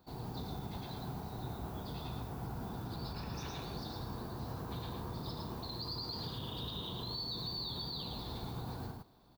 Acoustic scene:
park